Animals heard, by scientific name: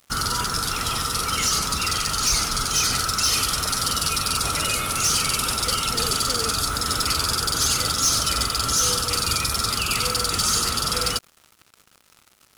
Magicicada cassini